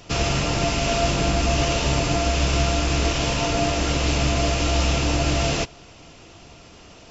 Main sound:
fan